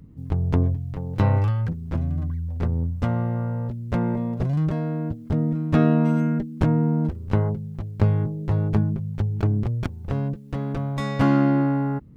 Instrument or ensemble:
acoustic guitar